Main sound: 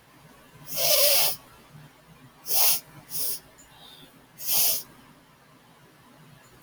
sniff